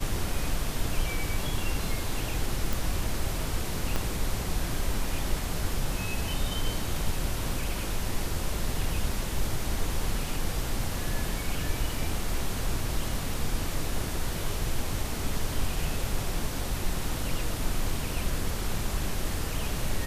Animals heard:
Hermit Thrush, Red-eyed Vireo